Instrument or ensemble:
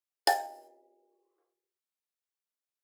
kalimba